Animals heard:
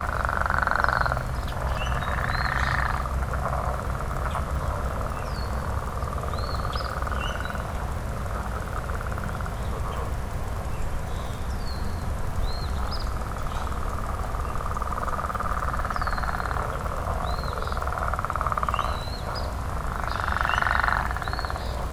Common Grackle, Eastern Phoebe, Red-winged Blackbird, unidentified bird